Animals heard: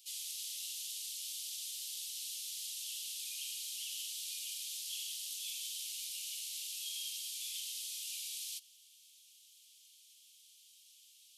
American Robin